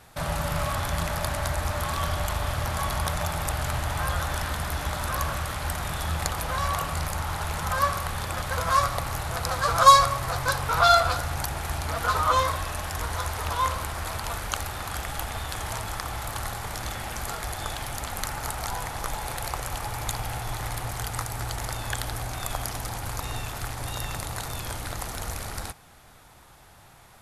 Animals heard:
Blue Jay, Canada Goose